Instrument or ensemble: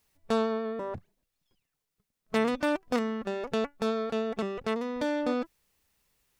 acoustic guitar